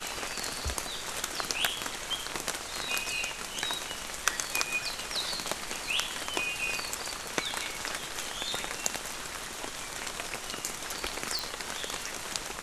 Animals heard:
Iiwi